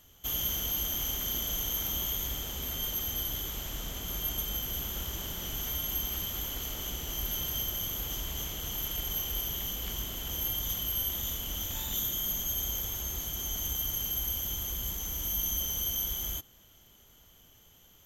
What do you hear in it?
Bako National Park, Borneo Island, Rain Forest Ambience daytime 01.10.2013 Roland R-26 OMNI Mics
Recording made with Roland R-26 OMNI Mics at Bako National Park, Borneo Island, Rainforest ambience during daytime of 01.10.2013
Very loud cicadas included)
Borneo, cicadas, tropical, rainforest, exotic, Malaysia, field-recording, insects, jungle, ambience, loud